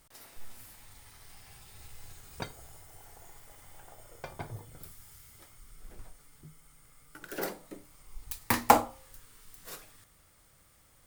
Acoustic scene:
kitchen